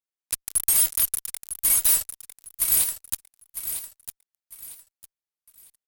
Keys Jingling 1 5
Design, Door, Foley, Jingle, Jingling, Key, Keys, Lock, Rattle, Real, Recording, Sound